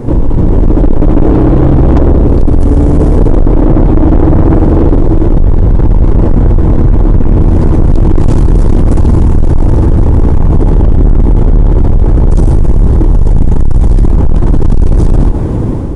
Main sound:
car